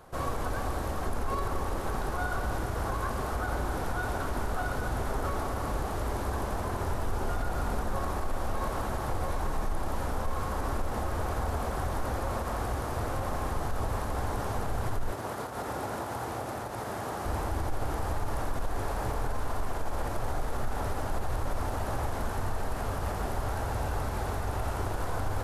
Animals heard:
Canada Goose